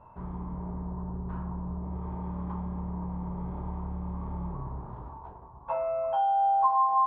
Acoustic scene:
elevator